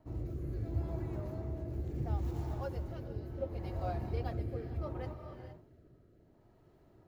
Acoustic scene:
car